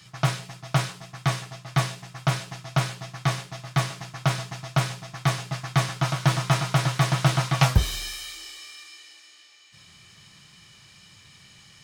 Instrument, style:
drum kit, jazz